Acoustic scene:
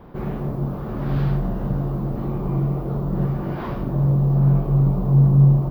elevator